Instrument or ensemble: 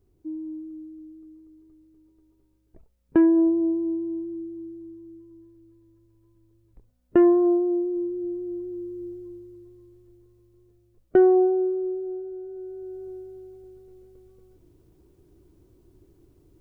electric guitar